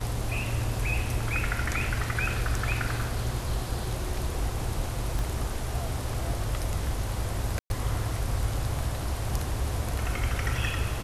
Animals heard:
American Crow, Great Crested Flycatcher, unidentified bird